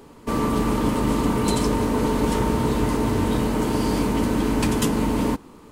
Ring bell Morskoi Volk bar2
Ringing bell in the bar "Morskoi volk" ("Sea dog"). Novosibirsk, Academ gorodok.
Recorded: 2013-12-11.
Recorder: Tascam DR-40.
ring, bar, bell, ringing, ships-bell, ding